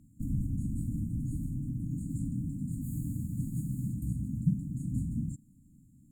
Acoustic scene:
bus